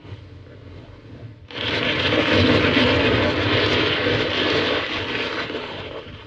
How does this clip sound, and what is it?
Removal of waste
Taking out garbage bag
garbage, ZoomH5, bustle, CZ, housework, Panska, Czech